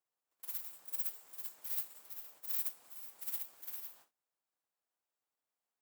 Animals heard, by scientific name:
Pholidoptera griseoaptera